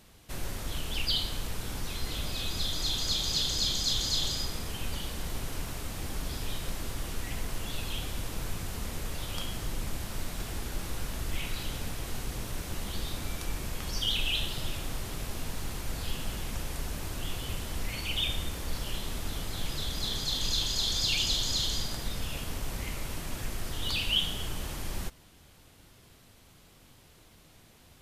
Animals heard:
Great Crested Flycatcher, Ovenbird, Red-eyed Vireo